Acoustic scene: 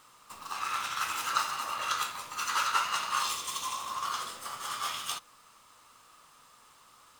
restroom